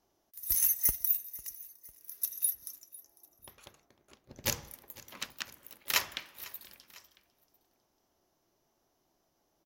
door unlock
Unlocking a door: jingling of keys, large keyhole.
Recorded with a Samsung S8 in a apartment.
door, jingling, keys, clink, unlock